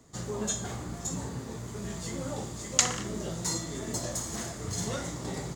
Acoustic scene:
cafe